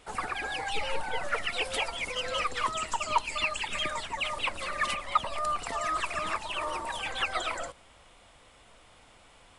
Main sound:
rooster crow